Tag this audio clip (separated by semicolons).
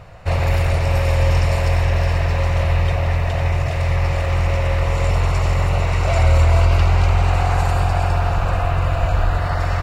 Tractor; Pelto; Yle; Tilling; Traktori; Suomi; Field-recording; Soundfx